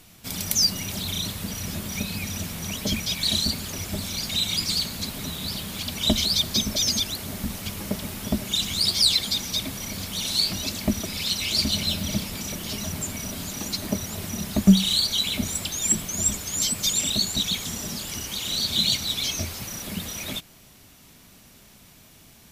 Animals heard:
Red-cheeked Cordonbleu, Scarlet-chested Sunbird, Superb Starling